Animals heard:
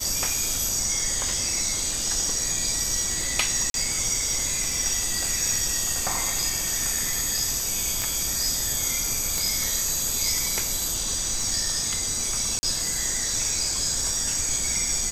Black-billed Thrush, Hauxwell's Thrush, Rufous-fronted Antthrush